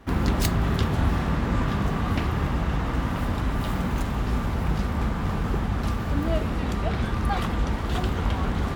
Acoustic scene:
residential area